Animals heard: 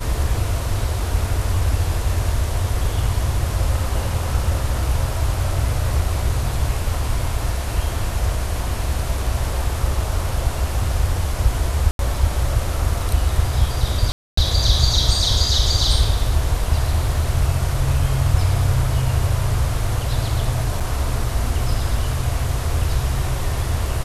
Ovenbird